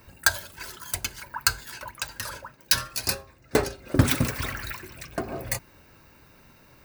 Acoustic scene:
kitchen